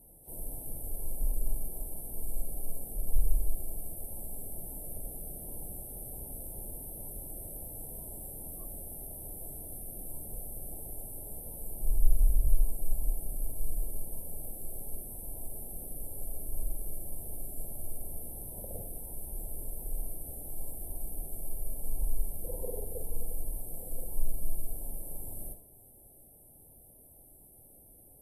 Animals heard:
Apapane, Hawaii Amakihi